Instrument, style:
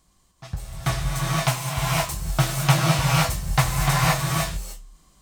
drum kit, funk